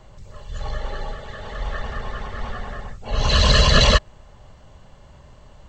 Creature like a werewolf breathing/growling